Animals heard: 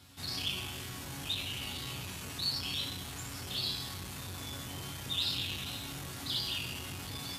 Black-capped Chickadee, Red-eyed Vireo